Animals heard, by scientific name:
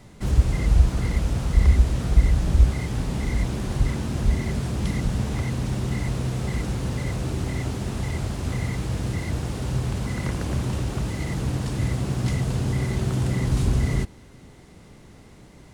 Oecanthus fultoni